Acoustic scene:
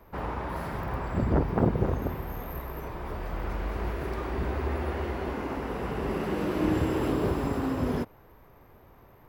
street